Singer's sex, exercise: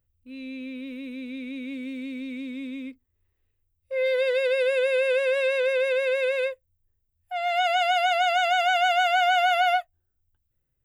female, long tones